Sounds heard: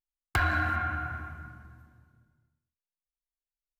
thump and thud